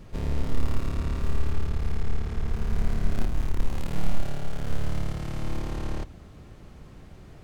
Bakteria Menace 5
Space bakteria has finally arrived to menace and threaten your neighborhood, relatives, and pets.